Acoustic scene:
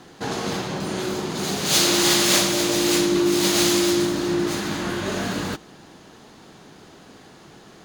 restaurant